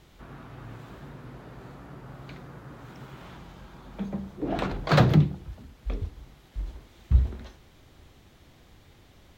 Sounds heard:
footsteps, window open close